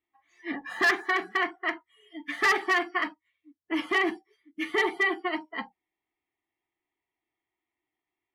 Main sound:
laughter